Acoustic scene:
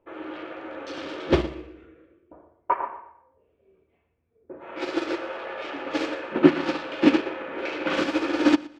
restroom